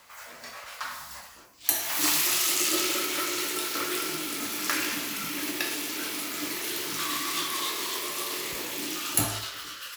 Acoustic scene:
restroom